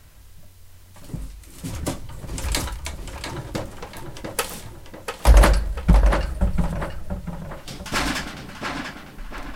mrecord19 compressor edit
Air compressor running and shutting down.
air, compressor